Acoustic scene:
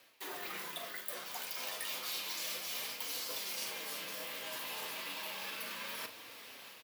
restroom